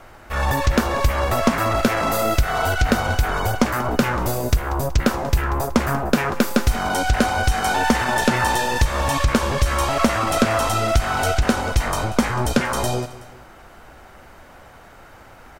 Nohe Fero
112bpm, 90s, figure, funk, Gb, minor, rock, uptempo